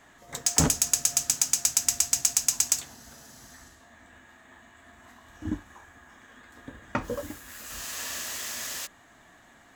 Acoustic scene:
kitchen